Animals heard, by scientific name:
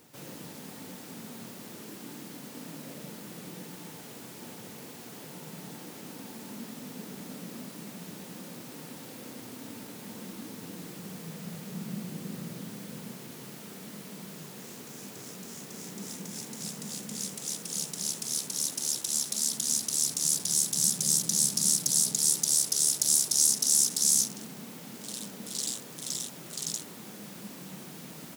Chorthippus mollis